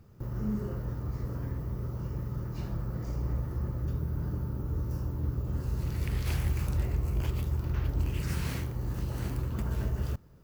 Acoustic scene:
crowded indoor